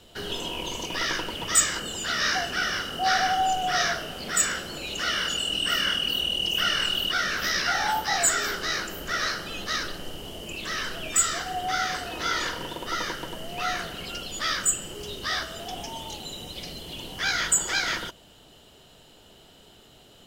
Eerie forest background assembled from various other sounds. Some stereo sounds, some mono. Tweeting birds, crows, hooting owls, crickets, creaking trees.
Uses the following samples:
20071104.forest.04.binaural - dobroide
Crows_01 - Q.K.
creeeeek-GAIN_01 - XxBirdoxX
20060706.night.forest02 - dobroide
20060706.night.cricket - dobroide
Owls - Benboncan
Tawny Owls - Benboncan
ambience, atmosphere, birds, creak, crickets, crows, eerie, forest, hoot, insects, nature, owl, remix, spooky, tree, wood